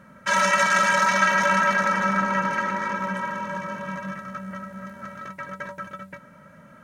hissing faucet
Faucet hissing. Four different attempts.